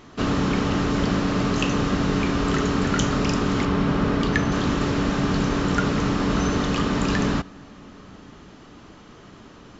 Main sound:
pump